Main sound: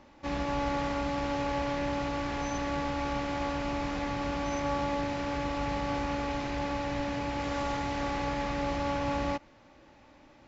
fan